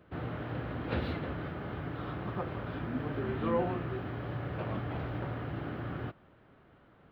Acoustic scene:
subway